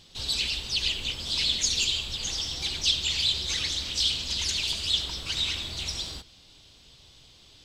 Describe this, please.
Singing sparrows in the yard.
It was recorded with Canon PowerShot S3IS camera at University campus in Nizhyn, Ukraine, Spring 2009.
No software was used for correction.
bird, birds-singing, outdoors, spring